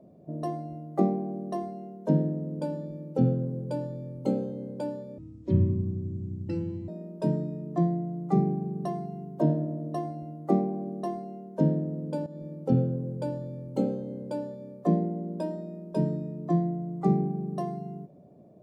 SFX for the game "In search of the fallen star". This is the song that plays in the forest section.
ambience, atmosphere, calm, midi, music